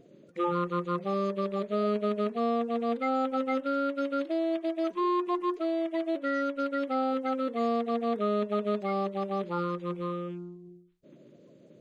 Sax Alto - F minor
Part of the Good-sounds dataset of monophonic instrumental sounds.
instrument::sax_alto
note::F
good-sounds-id::6640
mode::natural minor
neumann-U87, Fminor, scale, good-sounds, sax, alto